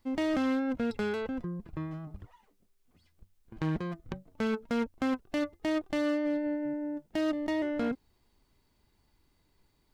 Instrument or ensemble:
acoustic guitar